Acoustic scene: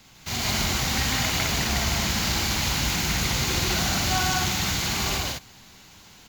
park